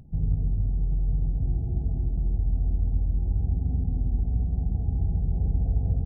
Atmospheric Rumble Drone
Just an Ambient Track that I made for a short film of mine. Not really a musician or anything but I just thought I'd share.